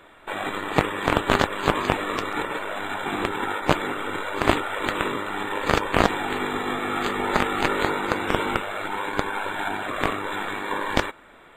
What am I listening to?
A loop of static noises recorded on the AM band.